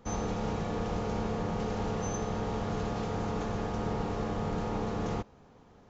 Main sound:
pump